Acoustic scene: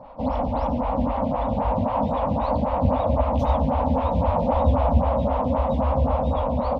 park